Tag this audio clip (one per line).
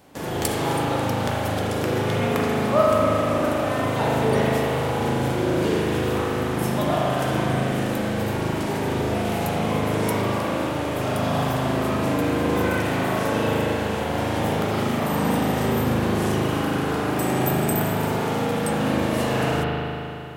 footsteps
centralstation
stockholm
bags